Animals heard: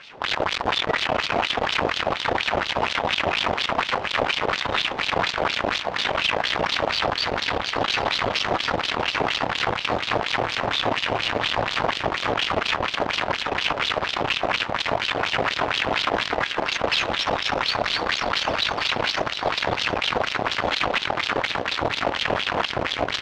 Indigo Bunting, Red-eyed Vireo, Wood Thrush